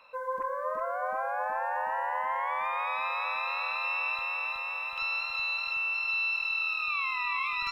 Space1 phonesoundtouch Jan2012
These sounds were recorded through my phone with a free app called SoundTouch on my phone.
alien, delays, spacey, touch-phone-app